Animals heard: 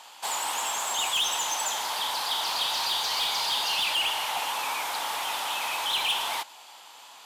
Black-and-white Warbler, Ovenbird, Red-eyed Vireo, Rose-breasted Grosbeak